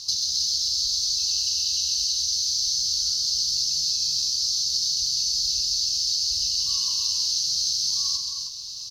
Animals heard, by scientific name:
Psaltoda claripennis